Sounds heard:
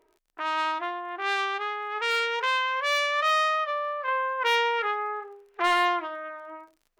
trumpet, brass instrument, musical instrument, music